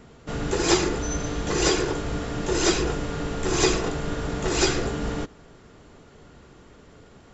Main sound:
slide rail